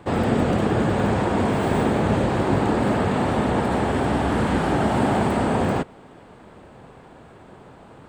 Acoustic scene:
street